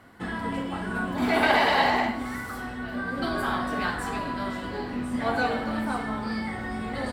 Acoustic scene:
cafe